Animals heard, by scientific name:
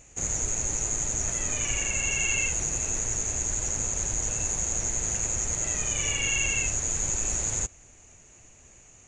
Physalaemus albonotatus